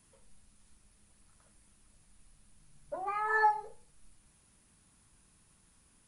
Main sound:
cat meow